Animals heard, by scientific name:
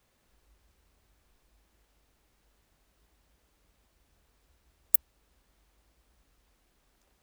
Poecilimon ornatus